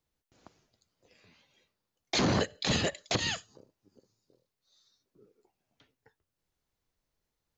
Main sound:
cough